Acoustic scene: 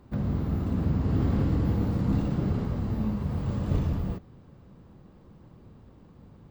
bus